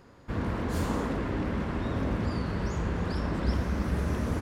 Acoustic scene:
park